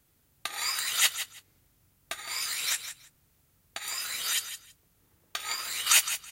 20080103.knife.sharpening
noise of a knife blade being sharpened
sharpening, sword, threatening, blade, knife